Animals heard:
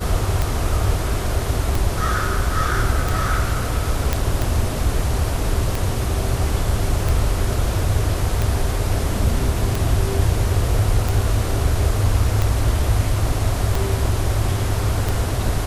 American Crow